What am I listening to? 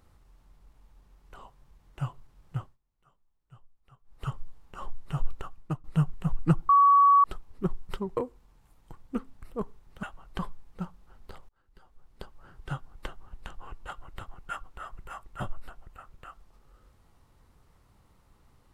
Some horror sounds I recorded.
Thanks very much. I hope you can make use of these :)
creepy, disturbing, ghost, ghostly, haunting, horror, panicked, scary